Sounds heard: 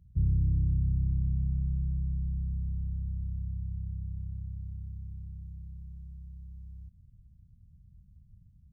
bass guitar, guitar, plucked string instrument, musical instrument, music